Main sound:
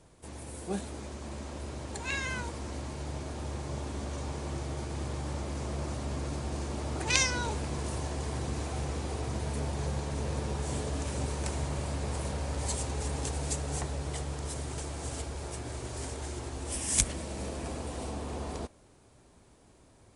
cat meow